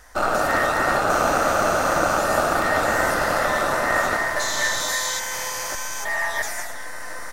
long dark thick drone with a light resolution extro; done in Native Instruments Reaktor and Adobe Audition